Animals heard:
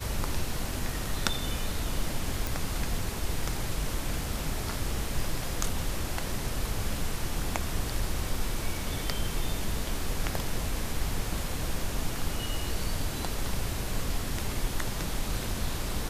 Hermit Thrush